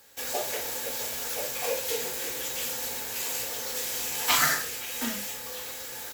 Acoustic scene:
restroom